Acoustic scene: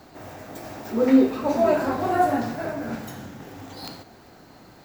elevator